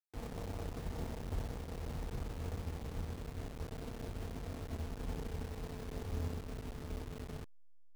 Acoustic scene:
bus